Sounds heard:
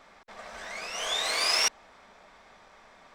sawing, tools